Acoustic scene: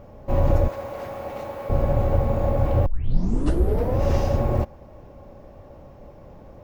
bus